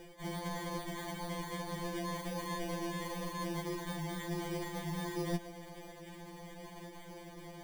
Pad and synth arpeggio with flanger effect.
bass, distorted, trance, progression, sequence, melody, techno, phase, flange, strings, 140-bpm, synth, hard, beat, distortion, pad